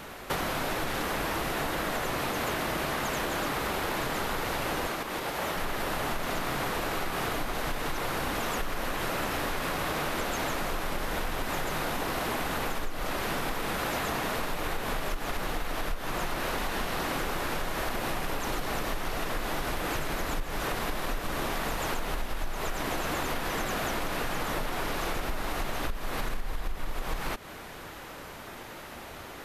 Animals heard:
American Pipit